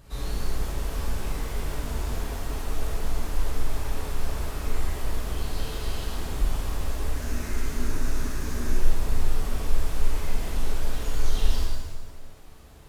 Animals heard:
Eastern Wood pewee, Mourning Warbler, Ovenbird